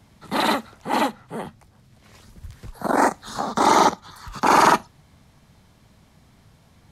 Small Dog Growling
This is the sound of a 10 year-old small, male Poodle/Chihuahua mix playfully growling.
animal, playing, pet